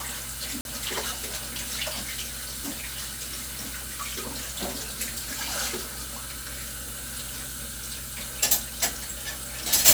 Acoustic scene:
kitchen